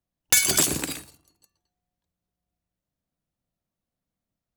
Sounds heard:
shatter, glass